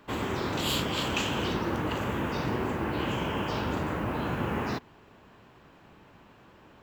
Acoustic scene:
residential area